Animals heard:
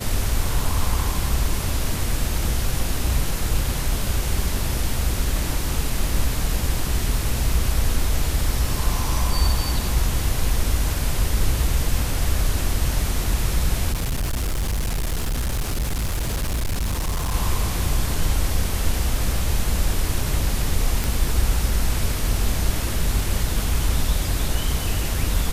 Black-throated Green Warbler, Hairy Woodpecker, Purple Finch